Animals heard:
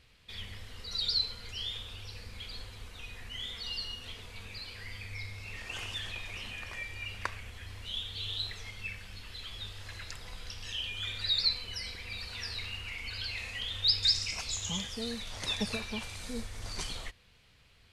Apapane, Hawaii Akepa, Iiwi, Red-billed Leiothrix